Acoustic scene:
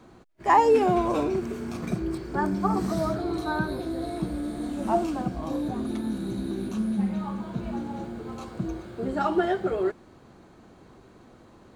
restaurant